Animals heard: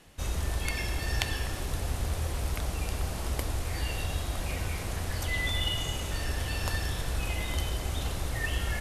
Blue Jay, Wood Thrush